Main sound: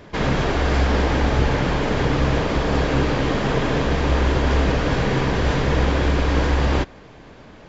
fan